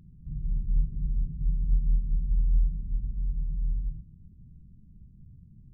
A very low frequency rumble generated using Audacity; could be used to make the sound of a distant earthquake but bear in mind you need very large speakers to render this effect.
low-frequency, rumble, earthquake, quake